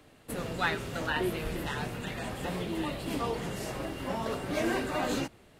walking charlotte airport c concourse
Walking through the C concourse of Charlotte, NC airport. There are lots of people around, some announcements, even a piano. Recorded with binaural mics (MS-TFB-2 into a modified Marantz PMD661) so best if you listen on headphones probably.
airplane, airport, alert, announcement, binaural, CLT, field-recording, geotagged, inside, north-carolina, people, phonography, soundscape, travel, voices